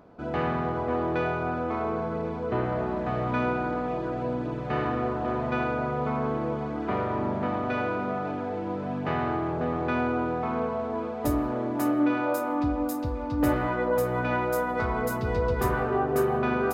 Mystery Solved (loop)
An unfinished musical loop with a mysterious mood suitable for a game soundtrack. The Detective has finally found a key to the puzzle... But what's going to happen next?
cartoon, detective, film, free, game, loop, movie, music, mysterious, mystery, solved, soundtrack